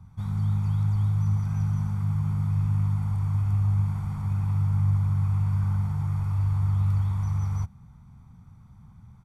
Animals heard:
American Goldfinch